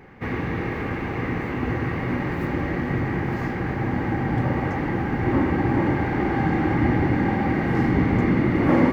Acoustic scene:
subway